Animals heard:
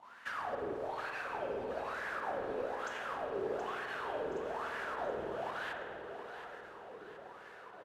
Eastern Wood pewee, Red-eyed Vireo